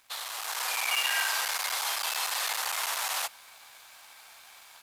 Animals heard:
Ovenbird, Wood Thrush